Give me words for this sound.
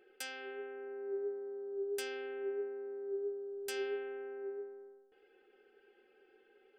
RICHARD Arnaud 2014 2015 PenduleRetroFuture
HOW I DID IT?
Using 2 tracks
1st track : sinusoid 400hz, wahwah effect.
2sd track : 3 plucks, pitch 60, gradual.
DESCRIPTION
// Typologie (Cf. Pierre Schaeffer) :
X' (impulsion varié) + V (continu varié)
// Morphologie (Cf. Pierre Schaeffer) :
1- Masse:
- Son canelé
2- Timbre harmonique:
sec et terne
3- Grain:
Son lisse
4- Allure:
Absence de vibrato
5- Dynamique :
Attaque douce et graduelle
6- Profil mélodique:
Variations serpentine glissantes et sans cassure
7- Profil de masse
Site :
Variation d'un même son ponctuée par un deuxième son abrupte et net
Caibre:
Pas de filtrage, ni d'égalisation
future, retro